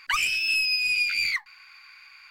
Female Scream
My friend (Sydney) screaming.